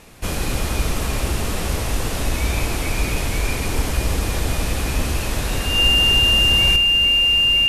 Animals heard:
Tufted Titmouse